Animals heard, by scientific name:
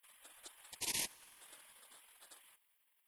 Magicicada neotredecim